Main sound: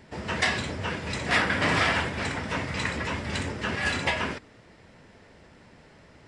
ship or boat